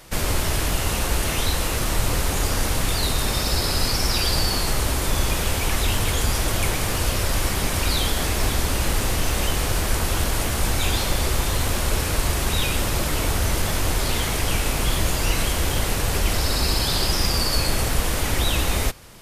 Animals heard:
Black-headed Grosbeak, Cassin's Vireo, Orange-crowned Warbler